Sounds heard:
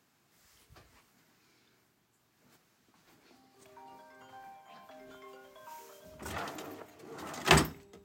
phone ringing, wardrobe drawer open close